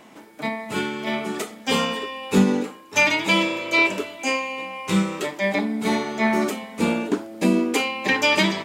Untitled jam
Uneek guitar experiments created by Andrew Thackray
Guitar, instrumental, strings